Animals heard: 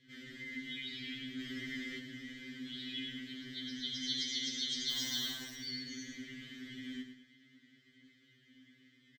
Black-throated Green Warbler, Ovenbird, Red-eyed Vireo, Wood Thrush